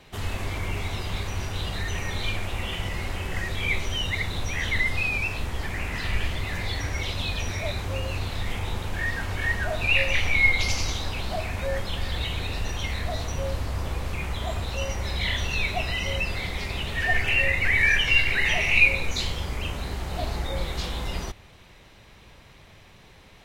danish garden
Few moments of a windy afternoon in May 2009, recorded in a garden in Esbjerg. Not much traffic.
AT3031 microphones, Shure FP-24 preamp into R-09HR.
birds, wind, denmark, field-recording